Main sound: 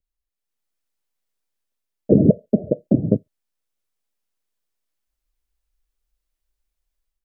cough